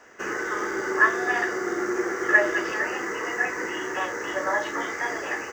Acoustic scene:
subway